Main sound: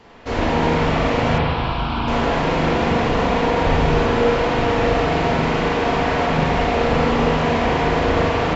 fan